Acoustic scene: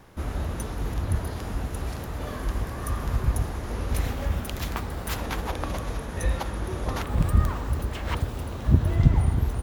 residential area